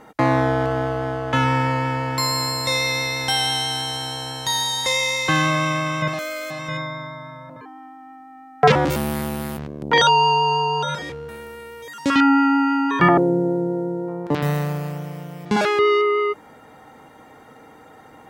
Yamaha PSS-370 - Sounds Row 4 - 01
Recordings of a Yamaha PSS-370 keyboard with built-in FM-synthesizer
Keyboard, PSS-370, Yamaha